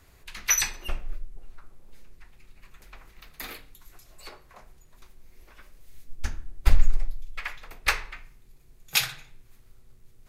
Stereo binaural recording: unlocking the front door, coming inside, closing the door and tossing the keys in a basket.
door, front, close, unlock, keys, open